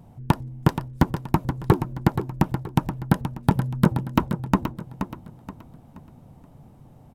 playing the drum
tocando no tambor
Gravado para a disciplina de Captação e Edição de Áudio do curso Rádio, TV e Internet, Universidade Anhembi Morumbi. São Paulo-SP. Brasil.
beat, beating, drums